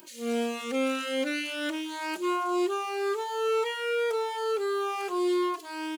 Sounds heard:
wind instrument and woodwind instrument, musical instrument, music